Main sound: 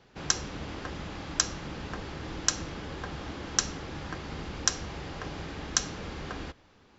valve